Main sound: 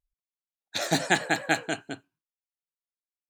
laughter